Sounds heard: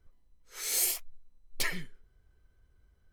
breathing, respiratory sounds